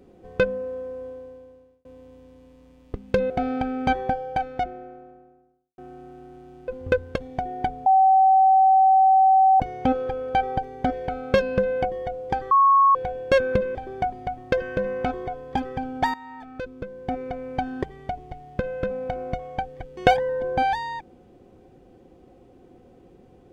Experimental guitar
Guitar tapping it takes a while to begin
Guitar, experimental